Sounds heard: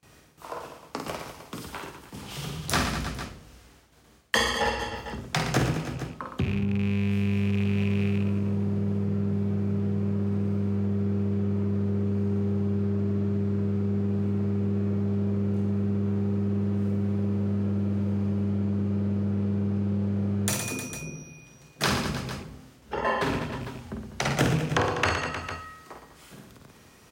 cutlery dishes, footsteps, microwave